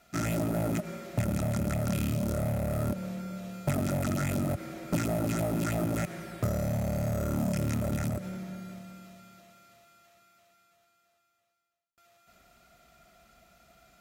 Dark step synth fgh 01
Darkstep, distorted, dnb, dubstep, growl, hard, jungle, synth